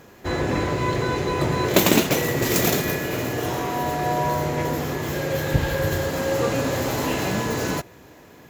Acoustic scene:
subway station